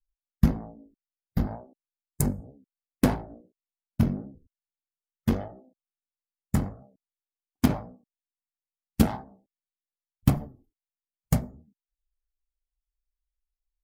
Plucking an Elastic Band
Plucking and pulling a rubber band to get some variation in the sound. Originally recorded as foley for a giant slingshot release. Recorded with a Zoom H4N.
bass, boing, bow-and-arrow, cartoon, cartoony, elastic, flick, pluck, pull, rubber, spring, stretch, thwip, twang, wobble